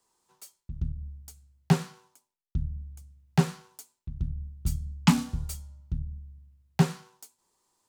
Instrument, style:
drum kit, hiphop